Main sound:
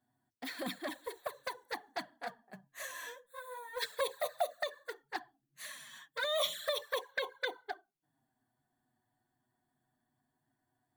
laughter